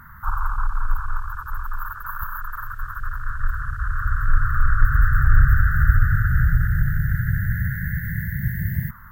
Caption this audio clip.
Power Star Rumble
I took Power Star for Rumble in VirtualANS.
VirtualANS, Star, Rumble, Power